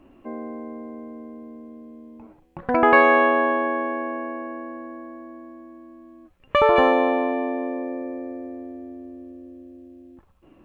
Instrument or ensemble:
electric guitar